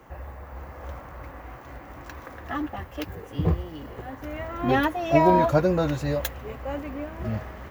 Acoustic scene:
car